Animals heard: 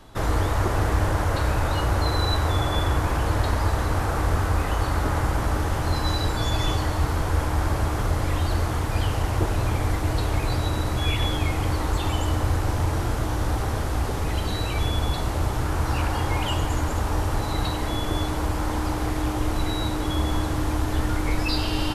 Black-capped Chickadee, Red-winged Blackbird